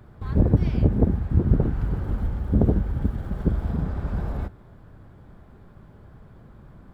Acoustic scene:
car